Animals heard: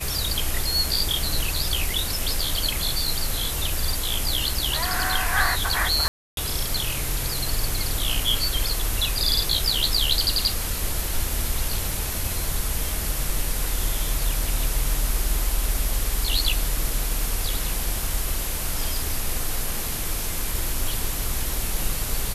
Erckel's Francolin, Eurasian Skylark